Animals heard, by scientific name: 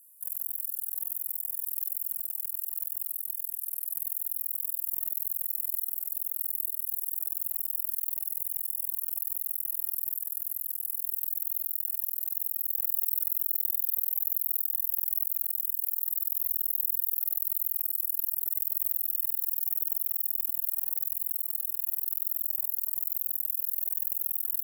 Polysarcus denticauda